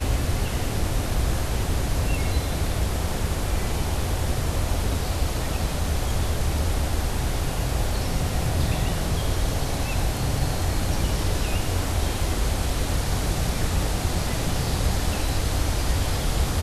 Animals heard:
Wood Thrush, unidentified bird